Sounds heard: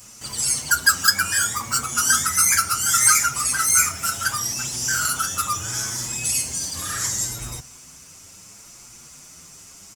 bird, wild animals, animal